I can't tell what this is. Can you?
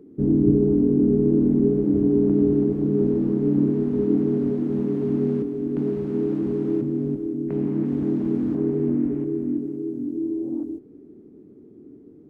Sonaresque background theme
atmospheric, background, signal, sonar